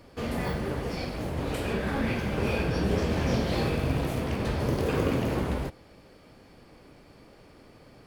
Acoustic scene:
subway station